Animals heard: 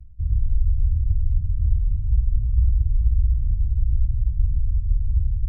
American Crow, Red-eyed Vireo